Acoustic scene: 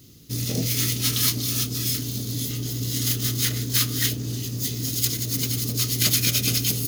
kitchen